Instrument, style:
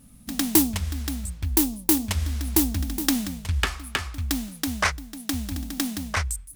drum kit, latin